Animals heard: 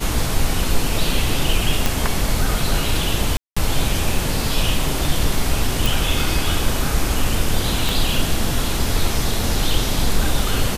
American Crow, Eastern Wood pewee, Ovenbird, Red-eyed Vireo